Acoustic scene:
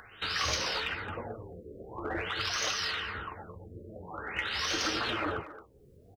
kitchen